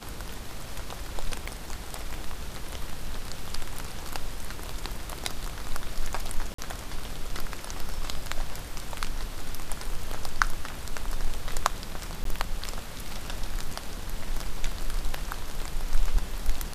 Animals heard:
Black-throated Green Warbler